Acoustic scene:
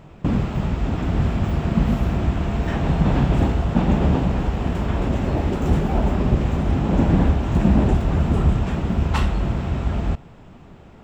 subway